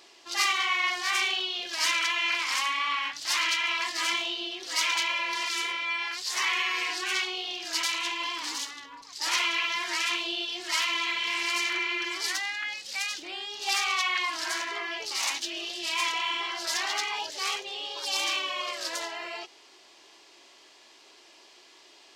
Nira's Song number 7 from the "Kayapo Chants". Group of female Kayapó native brazilian indians finishing the ritual of the warrior, in "Las Casas" tribe, in the Brazilian Amazon. Recorded with Sound Devices 788, two Sennheiser MKH60 in "XY".
amazon, brasil, brazil, caiapo, chant, female-voices, field-recording, indian, indio, kayapo, music, native-indian, rainforest, ritual, tribal, tribe, tribo, voice